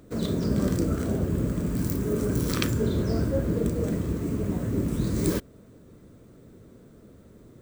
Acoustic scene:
park